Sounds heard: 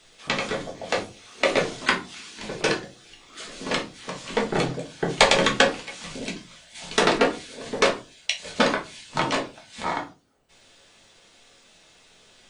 wood